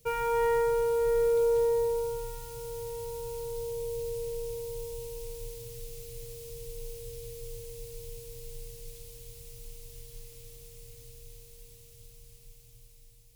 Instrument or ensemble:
grand piano